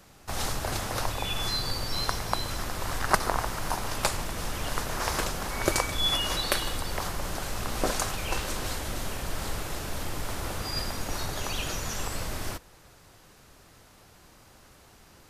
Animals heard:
American Redstart, Hermit Thrush